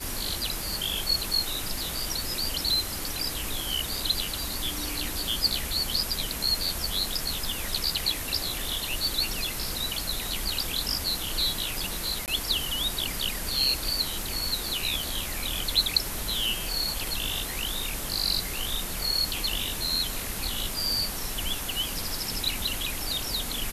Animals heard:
Eurasian Skylark